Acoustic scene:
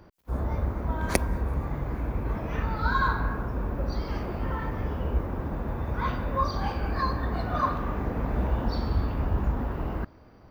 residential area